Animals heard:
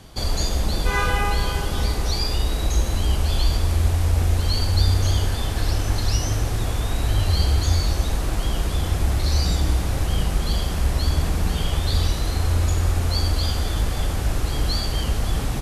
American Goldfinch, Eastern Wood-Pewee